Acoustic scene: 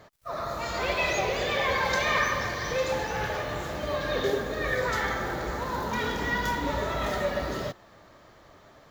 park